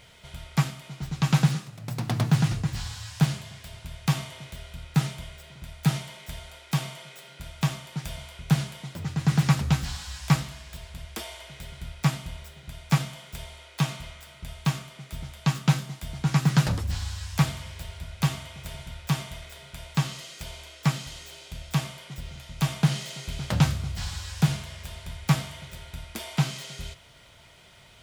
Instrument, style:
drum kit, rock